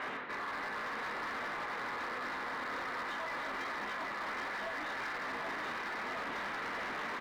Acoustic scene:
bus